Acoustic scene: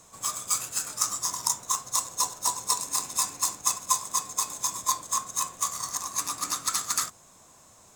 restroom